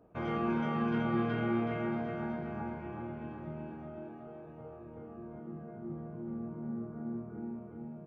Seven Thunders Echo 5
I improvised at the keyboard over multiple tracks and brought the midi into Music Maker then brought up the tempo, and applied echo, delay and effects phaser.